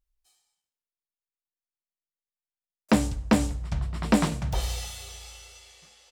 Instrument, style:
drum kit, hiphop